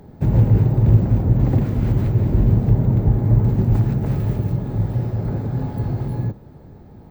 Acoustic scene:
car